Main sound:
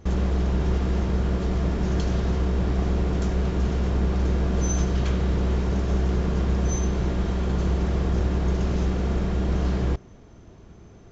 fan